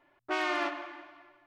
trombones fall
Trombone fall
Created on a Casio WK 3700 keyboard and recorded on Cubase SE DAW.
slide, horn, brass, trombone